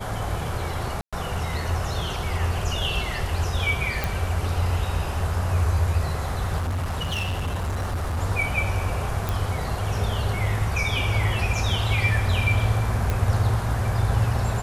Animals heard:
Baltimore Oriole, Northern Cardinal